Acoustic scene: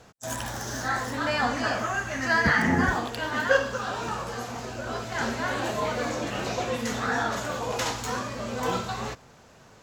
cafe